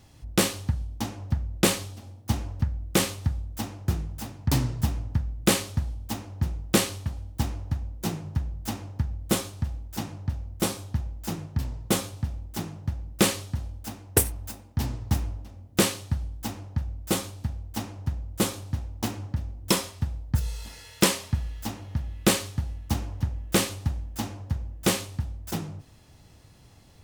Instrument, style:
drum kit, rock